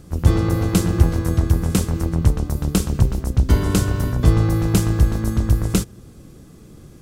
Entree Special Request
You've got 1 minute and forty-nine seconds (1:49) to tell your dramatic story. Recorded with a Yamaha keyboard using Audacity.
My first recording.
anxious, background, drama, dramatic, filler, suspense, thrill